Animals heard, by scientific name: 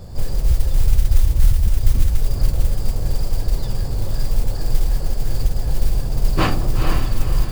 Neocurtilla hexadactyla